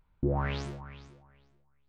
wah synth sound mad with Alsa Modular Synth
wah, synth